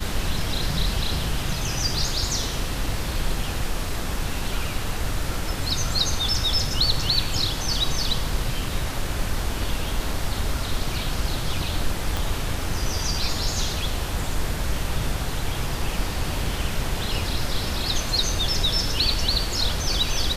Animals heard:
Chestnut-sided Warbler, Indigo Bunting, Mourning Warbler, Ovenbird